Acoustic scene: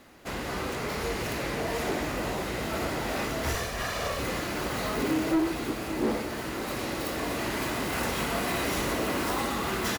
restaurant